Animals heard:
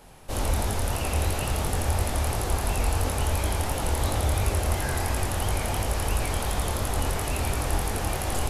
American Robin, Wood Thrush